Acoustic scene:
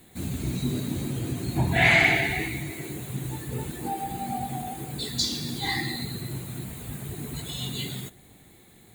elevator